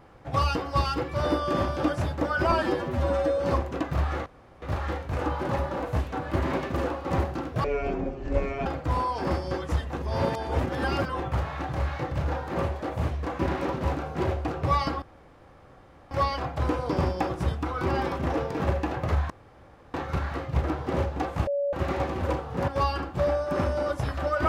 African singer and drummers playing with audience in the street.
This audio file is one of the recordings I made in the streets of Nanterre (suburb of Paris, France), during the “fête de la musique 2022”, which is an outdoor music festival held in our country every year on June 21st.
Here, one can hear some African drummers playing while their leader is singing a traditional style song, making the audience repeat his lyrics. In the background, one can also hear voices from people watching the performance.
Thanks to the ‘’Ensemble de percussions africaines du Conservatoire de Musique de Nanterre’’ for giving me the opportunity to record this file.
Recorded in June 2022 with an Olympus LS-P4 (internal microphones, TRESMIC system on).
Fade in/out and high pass filter at 140Hz -6dB/oct applied in audacity.